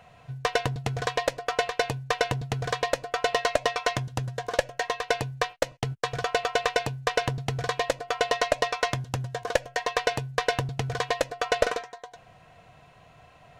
Arabic rythm
Arab, Rythm, Arabic